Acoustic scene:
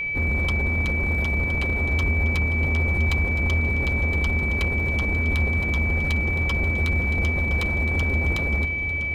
car